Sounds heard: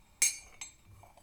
dishes and pots and pans, domestic sounds and home sounds